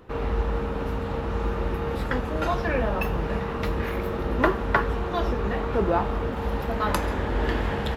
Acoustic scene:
restaurant